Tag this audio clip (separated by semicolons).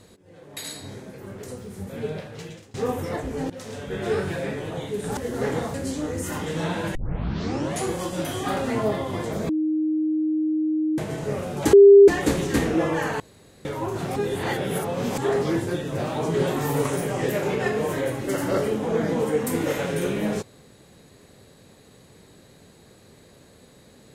cafe; coins; field-recording; cup; voices; village; coffee; talking; market; francais; speak; people; bar; french